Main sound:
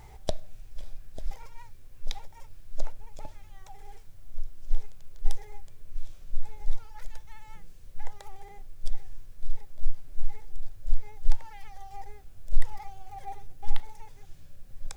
mosquito